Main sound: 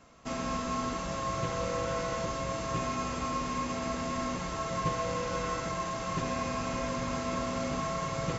slide rail